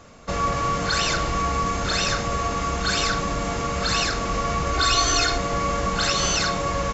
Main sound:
slide rail